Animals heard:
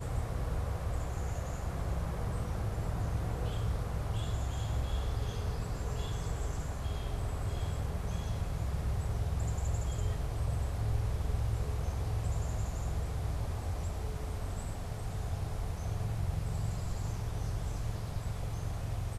Black-capped Chickadee, Blue Jay